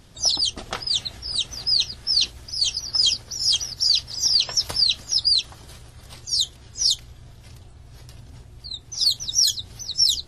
Chicks Chirp2
Bantam chicks chirping, recorded using an Olympus VN-6200PC digital voice recorder. This is an unedited file.
bantam, chick, chirp, peep